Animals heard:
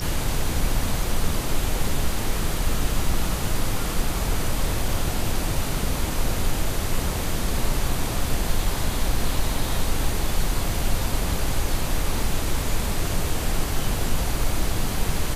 Ovenbird